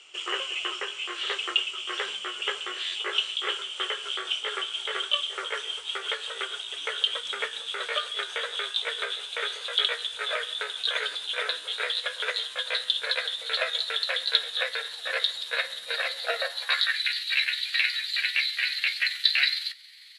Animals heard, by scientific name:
Boana faber, Physalaemus cuvieri, Scinax perereca, Sphaenorhynchus surdus